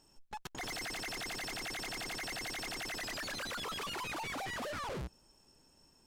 Gabe Leadon
Yeah a lead.. you trance bitches!
coleco, experimental, rythmic-distortion, core, just-plain-mental, bending, murderbreak, glitch, circuit-bent